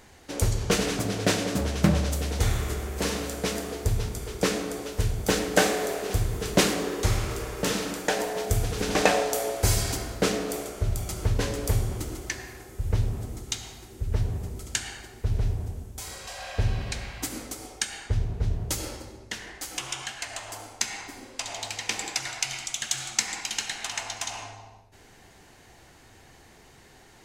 Drum Test-01
Just me noodling on the drumset in my studio. The only effects applied were a touch of buss compression and some eq.